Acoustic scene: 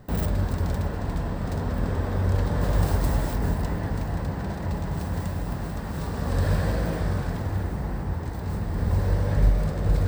car